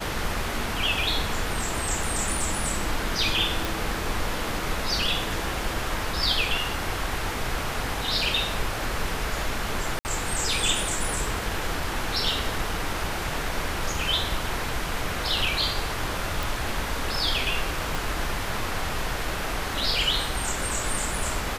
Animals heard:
Blackburnian Warbler, Red-eyed Vireo